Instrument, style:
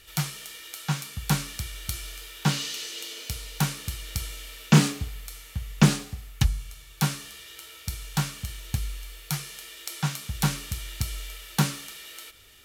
drum kit, rock